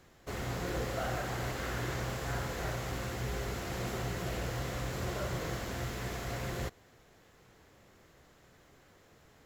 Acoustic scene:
restaurant